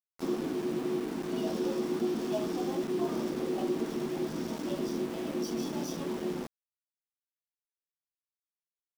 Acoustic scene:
subway